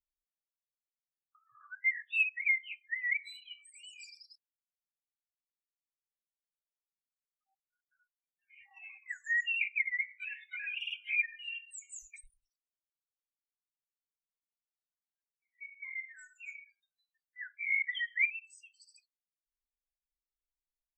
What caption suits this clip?
recording of blackbird song on my sony minidisc MZ RH910 in July of 2009 in the local park. I think it is mainly blackbirds giving it loads here. I cleaned up the surrounding intrusive ambiance a little too hard in this case, hence a strange burbling noticable instead of sounds of passing planes, noisy people- argh!